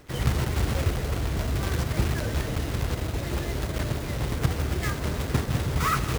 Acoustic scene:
park